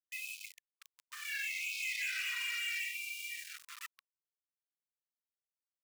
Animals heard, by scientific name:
Leptodactylus podicipinus, Physalaemus albonotatus